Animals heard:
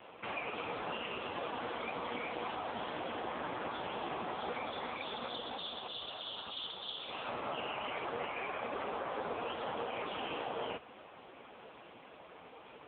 American Robin, Black-and-white Warbler, Ovenbird, Red-eyed Vireo, Scarlet Tanager, Tufted Titmouse